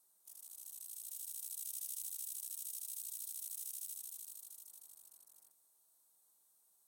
A cicada's stridulation was modeled digitally using a variant of granular/pulsar synthesis known as glisson synthesis.
bioacoustic, bioacoustics, cicada, communication, glisson, glisson-synthesis, granular, granular-synthesis, insect, pulsar, pulsar-synthesis, stridulation, synthesis